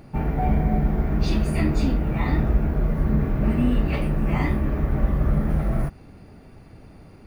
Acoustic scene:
elevator